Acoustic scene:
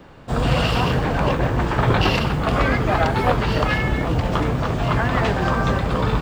crowded indoor